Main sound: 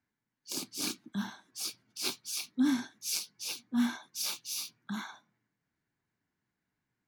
sniff